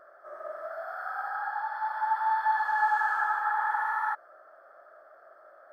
banshie scream
banshee, fear, ghost, haunted, horror, monster, pain, phantom, scary, screak, scream, screech, terror, thrill